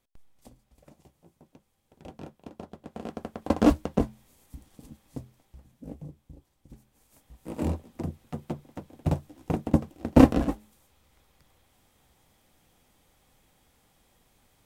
romper esplotar arrancar
arrancar, esplotar